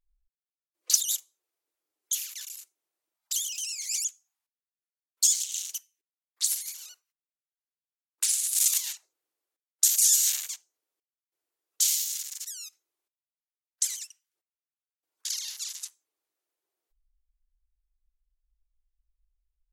Spider Foley 01
Foley sounds made with mouth. This was intended to be spider noises for a video game, but some of them can also sound like a rat.
CAD E100S > Marantz PMD661
screech, rpg, game-foley, animal, spider, rat, bat